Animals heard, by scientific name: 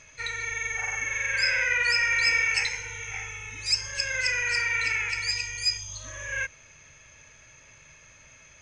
Dendropsophus minutus, Leptodactylus labyrinthicus, Phyllomedusa sauvagii, Physalaemus albonotatus